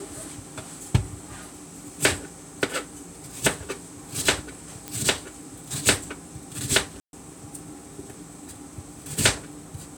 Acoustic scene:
kitchen